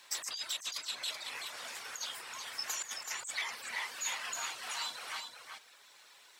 saz tamarin02
Golden-headed Lion Tamarins chirping, a few birds in background.
amazon, dove, grackle, jungle, macaw, monkey, parrot, rainforest, tamarin, tropical, zoo